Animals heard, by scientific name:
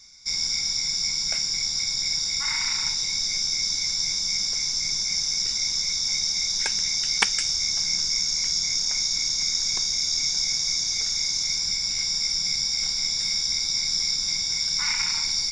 Boana albopunctata